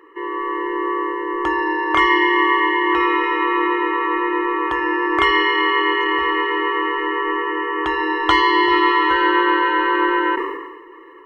Pentatonic Singing Bowl Scale Demo
A demo of the pentatonic-scale set of singing bowls whose samples are contained elsewhere in this sample pack. Demo is performed and recorded by myself, as are all the other samples in this pack.
The basic scale is demonstrated at a few speeds, and various 'intervals' (seconds, thirds, fourths) are also demonstrated.
Lastly, various patterns/rhythms are demonstrated.
Scale was assembled by myself with old 'cup thado' Himalayan singing bowls in my collection.
music, sacred, tibetan, pentatonic, singing-bowl, bowl, meditation, demonstration